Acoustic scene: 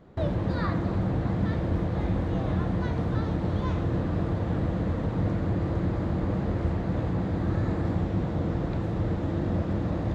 park